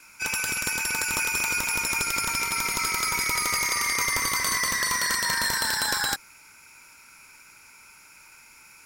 Metal water bottle SFX - percussive pitch fall
Processing a recording from this pack to create a percussive sound that slowly falls in pitch.
Effect, Percussive, Percussion, Dark, Eerie, Pitched, Fall